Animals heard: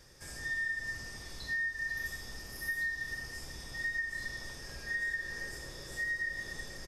Little Tinamou